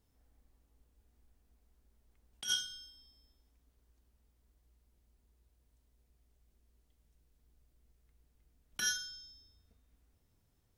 Anvil Strikes 5
Five strikes with a steel hammer on a 100 year old, 200+ lbs blacksmiths anvil. Recorded with and AKG C2000B, Presonus Digimax FS mic pre to an Alesis HD24 digital recorder.
strikes, anvil